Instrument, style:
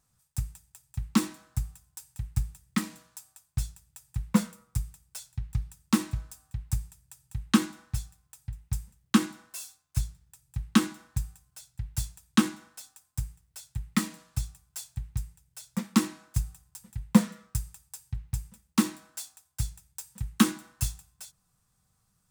drum kit, hiphop